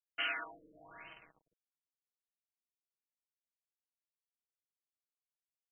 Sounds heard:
hi-hat, cymbal, percussion, musical instrument, music